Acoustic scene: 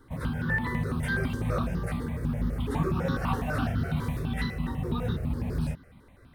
crowded indoor